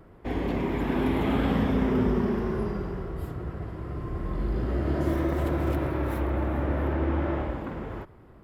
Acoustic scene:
street